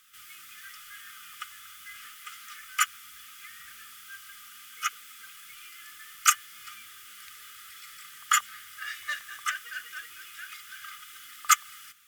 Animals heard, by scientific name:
Poecilimon ebneri